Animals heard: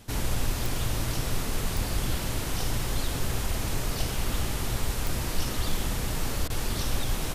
Unknown Mammal